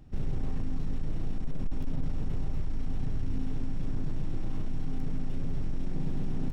tape emission 5
processed drum machine and vocal recording through a modified sony tcm-200dv cassette recorder